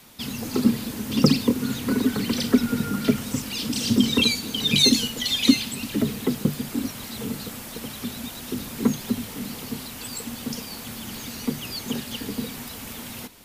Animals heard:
White-headed Buffalo-Weaver